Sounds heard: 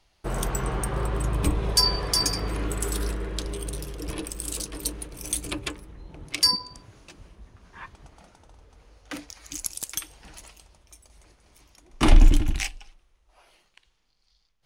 door open close, keychain